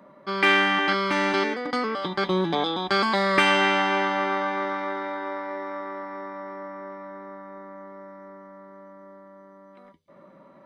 Guitar Riff 2
Electric guitar riff played with a Tom Anderson guitar.